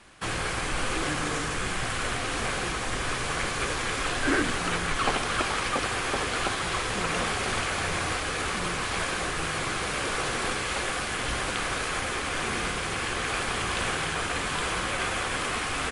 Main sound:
speech